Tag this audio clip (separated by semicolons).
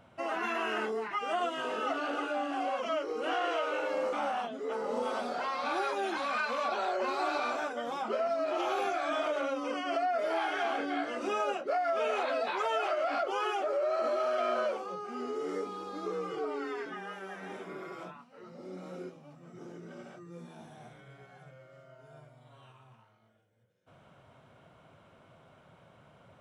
terror; scary; zombies; creepy; ghost; terrifying; horror; weird